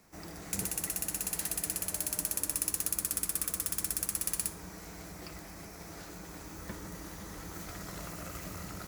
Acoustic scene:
kitchen